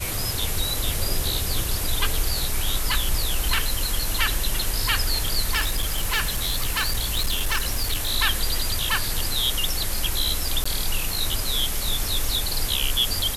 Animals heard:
Erckel's Francolin, Eurasian Skylark